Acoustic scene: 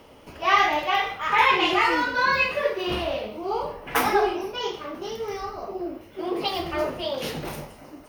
crowded indoor